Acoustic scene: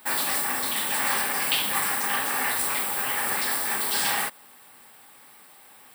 restroom